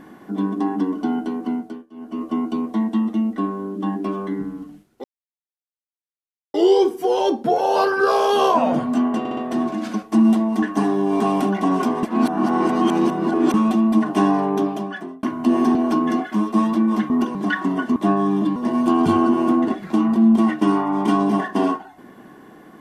Mejdan na konci vesmíru
Ukázka kapely Demodex - Brno
instrumental, folk, punk